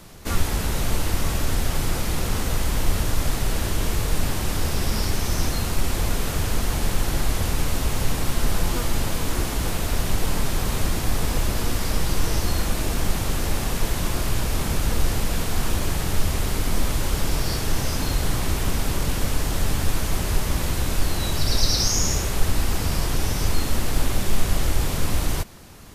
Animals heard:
Black-throated Blue Warbler, Black-throated Green Warbler